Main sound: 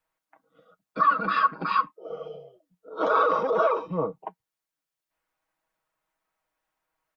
cough